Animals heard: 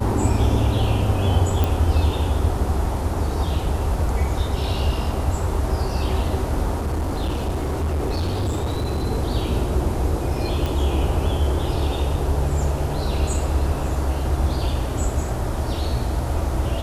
Eastern Wood-Pewee, Red-eyed Vireo, Red-winged Blackbird, Scarlet Tanager, unidentified bird